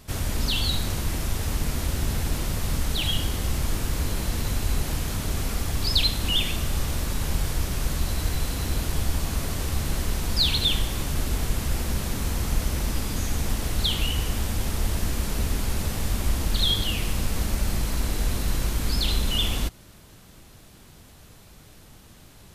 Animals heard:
Black-throated Green Warbler, Blue-headed Vireo, Winter Wren